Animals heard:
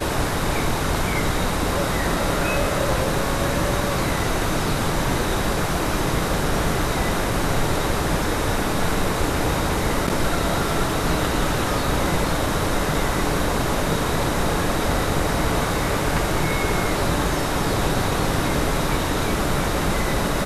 Yellow-backed Oriole